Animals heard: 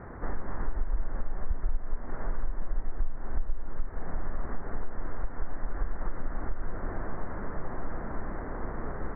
Black-throated Green Warbler